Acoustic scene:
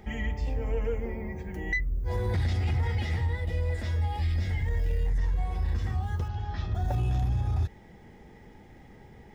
car